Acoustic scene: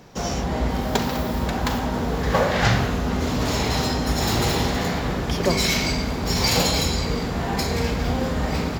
cafe